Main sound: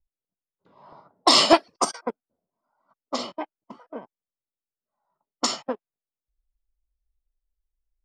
cough